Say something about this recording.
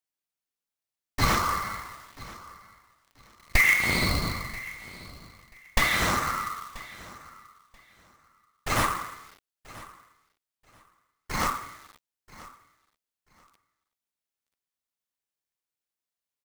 Wood Hit 01 Terror Strike
The file name itself is labeled with the preset I used.
Original Clip > Trash 2.